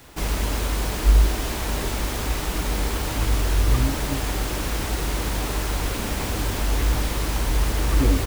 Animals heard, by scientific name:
Chorthippus corsicus